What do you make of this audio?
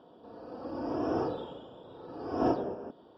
hmmmm, pulse wave setting..... and envelope's. w00t.
space, flyby, whoosh, synth, micron, sfx